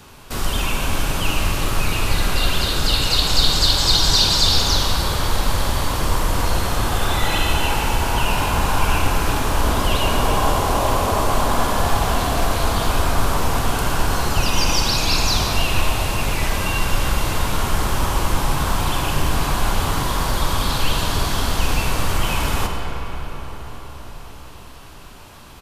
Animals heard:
American Robin, Chestnut-sided Warbler, Ovenbird, Red-eyed Vireo, Wood Thrush